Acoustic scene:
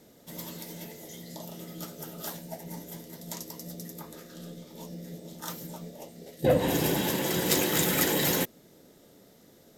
restroom